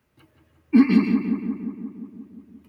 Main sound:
throat clearing